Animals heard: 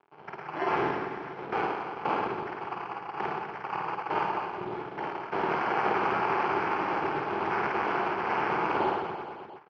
Hawaii Akepa, Iiwi, Red-billed Leiothrix, Warbling White-eye